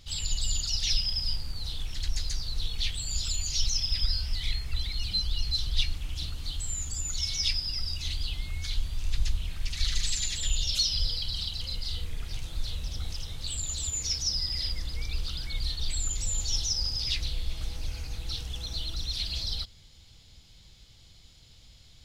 garden birds 02
Still in my garden, and the birds are singing. They really make you feel the summer breaking through a cold winter and spring.
This was recorded with a Sony HI-MD walkman MZ-NH1 minidisc recorder and a pair of binaural microphones.
garden, wind, binaural, birds